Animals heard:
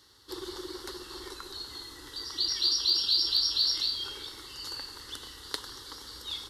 Hawaii Amakihi